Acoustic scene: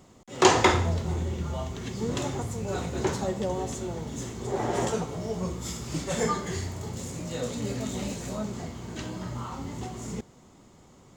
cafe